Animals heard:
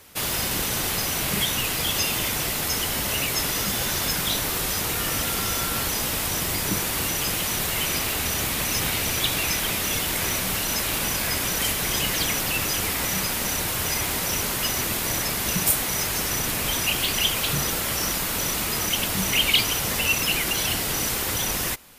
Common Bulbul